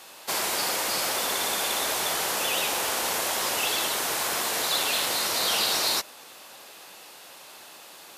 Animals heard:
Ovenbird, Red-eyed Vireo, Song Sparrow